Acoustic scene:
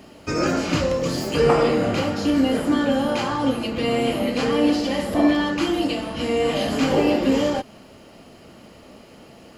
cafe